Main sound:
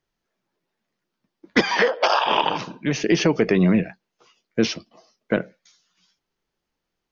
cough